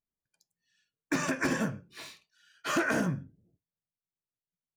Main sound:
throat clearing